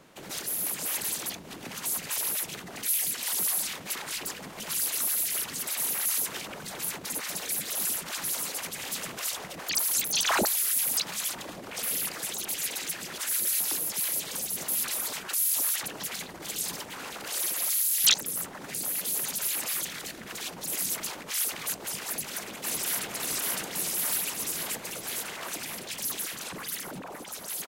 This sample is part of the “Wind” sample pack. Created using Reaktor from Native Instruments. Similar to Wind14, but with less strange interruptions.
ambient, wind, soundscape, drone, reaktor